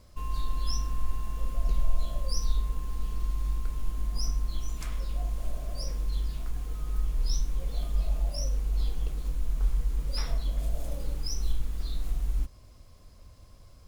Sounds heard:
bird vocalization and bird call and bird song, telephone, bird, wild animals, animal, alarm